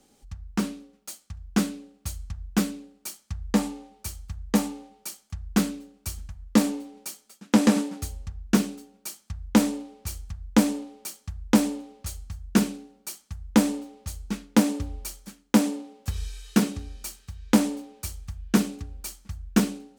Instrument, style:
drum kit, rock